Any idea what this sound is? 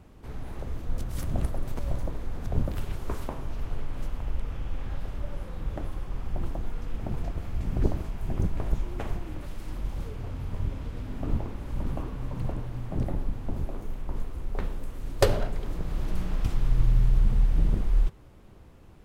Walking from NJIT parking deck to Kupfrian Hall on campus.
newark, sidewalk, city, njit, ambience